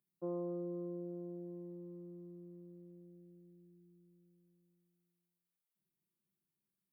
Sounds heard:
bass guitar, guitar, plucked string instrument, musical instrument, music